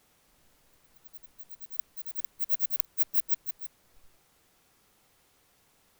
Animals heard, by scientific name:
Odontura stenoxypha